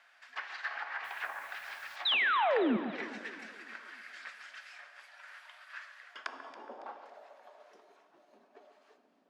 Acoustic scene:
kitchen